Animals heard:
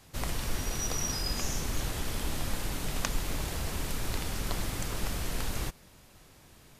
Black-throated Green Warbler